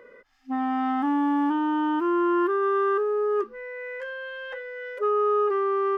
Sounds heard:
wind instrument and woodwind instrument, musical instrument, music